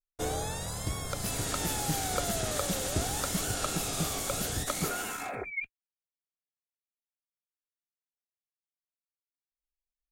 Drone with some 8bit electronic effects and a beatbox background beat. Created with various software, including Adobe Audition and Audacity.
bed, bumper, imaging, radio, radio-fx, splitter, sting, wipe